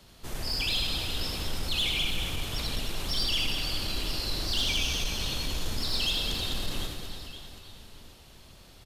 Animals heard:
Black-throated Blue Warbler, Black-throated Green Warbler, Red-eyed Vireo